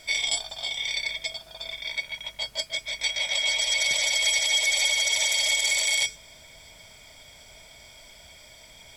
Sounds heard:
coin (dropping), domestic sounds and home sounds